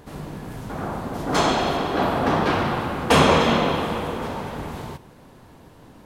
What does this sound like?
Recorded with Zoom H2N in 4CH Surround
Recorded INT Geelong Jail
Victoria, Australia